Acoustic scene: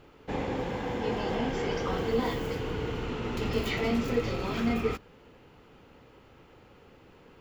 subway